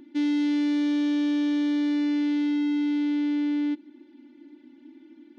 Dist sng D 4th str 12th frt Hrm
D (4th) string, 12th fret harmonic.
single, distorted, strings, guitar, distortion, single-notes, guitar-notes, distorted-guitar